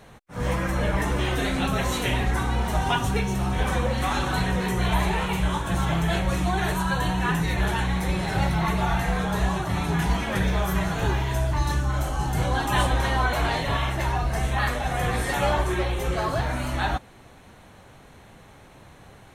crowd - bar 1
crowd - bar - electric bicycle vancouver